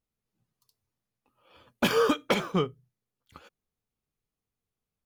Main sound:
cough